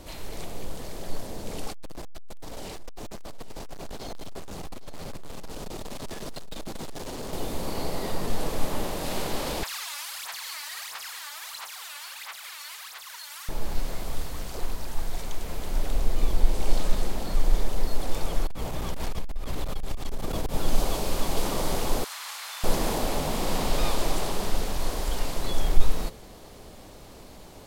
Enjoy
Thank you.
424386
417876
Nature » Birds and ambience by tryl
32930
353416
on the beach » Seagull on beach by squashy555
425878
426020
atmosphere, field-recording, ocean, ambiance, background, seagulls, splash, sea, Beach, surf, birds, waves, water